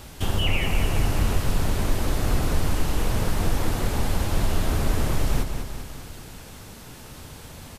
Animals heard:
Scarlet Tanager